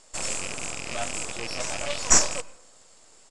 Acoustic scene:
bus